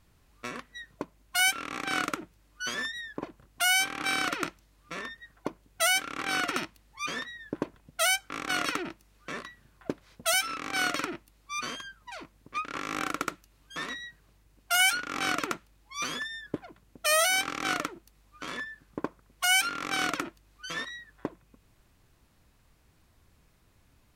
Creaking Rocking chair 2
The sound of a very creaky rocking chair
creak, creaky, creaky-rocking-chair, rocking-chair, squeak, squeaking